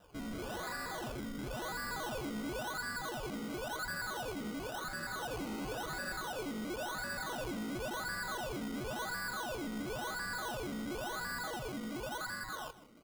dreaming SMETAK - 30.08.2015; ca. 16:00 hr
"dreaming Smetak" is a sound installation for 36 microtonal, aeolian, acoustic guitars based on the original idea and concepts of the composer Walter Smetak (1913-1984). It was a commission of the DAAD Artists-in-Berlin Program for the mikromusik - festival for experimental music and sound art. It took place in the attic of the Sophienkirche in Berlin and was opened for visitation between the 27th and 30th of August 2015.
For this version of it, 18 acoustic guitars were used as active sound sources while other 12 served as loudspeakers – mounted with small transducers –, and the remaining 6 were simply placed as visual objects in contrast to the ironmongery structure of the attic ceiling of the church. The first group of guitars were equipped with contact microphones attached to specially designed preamplifiers. Their sound actor was only and solely the wind.
sound-art, Walter-Smetak, sound-installation, acoustic-guitar, Aeolian-sound, Aeolian-harp